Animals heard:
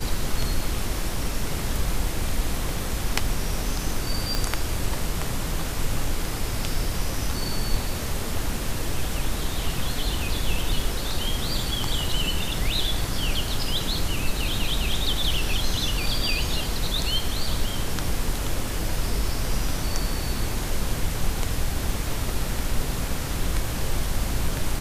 Black-throated Green Warbler, Purple Finch, Winter Wren